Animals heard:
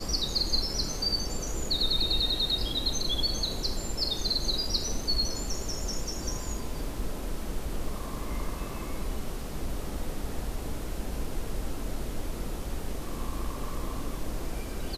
Hairy Woodpecker, Hermit Thrush, Winter Wren